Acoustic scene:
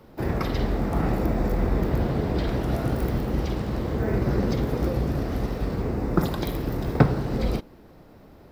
residential area